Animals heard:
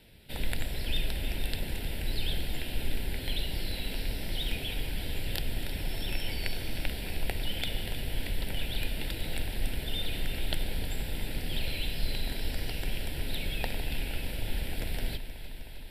Black-throated Blue Warbler, Black-throated Green Warbler, Red-eyed Vireo